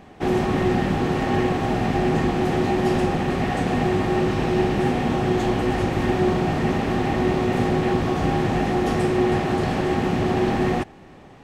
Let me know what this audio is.
At lower volumes this sound (which is the sound of an industrial refrigeration unit) sounds like a distant factor humming away at night; or perhaps even the cabin of a motor car. This sample should be easily loopable.
humming, refrigerator, industry, machine